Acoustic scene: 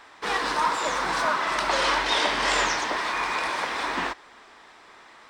park